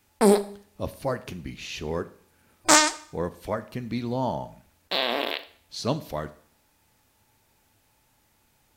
Poem with farts
Poem about farts with effects from
fart, farts, male, voice, voice-over